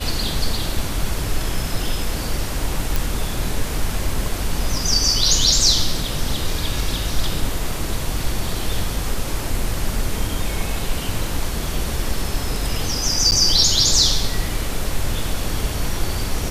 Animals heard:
Black-throated Green Warbler, Chestnut-sided Warbler, Ovenbird, Wood Thrush